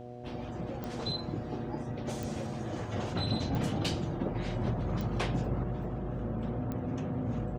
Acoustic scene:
bus